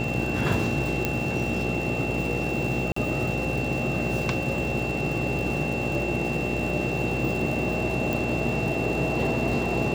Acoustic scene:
subway